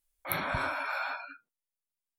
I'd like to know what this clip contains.
Male voice exhaling